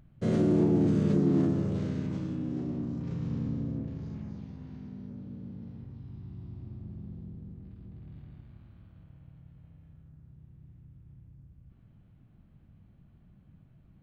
Sound from phone sample pack vocoded with Analogx using ufomonoA4 as the carrier. Delay added with Cool Edit. 3D Echo chamber effect added then stretched more and flanger added.